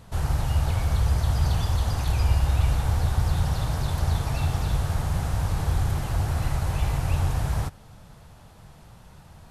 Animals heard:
Ovenbird